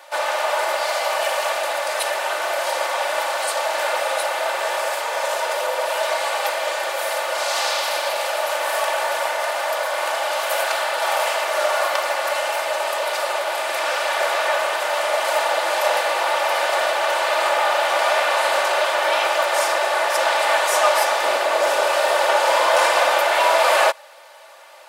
Helsinki railway station hall echo, distant chatter and faint announcements
Sound of the Helsinki railway station on a autumn day. People passing and distant announcements. Recorded with Tascam DR-40.
chatter, field-recording, finnish, helsinki, people, railway-station, trolley, walking